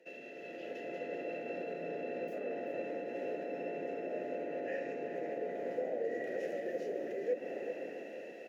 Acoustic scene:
subway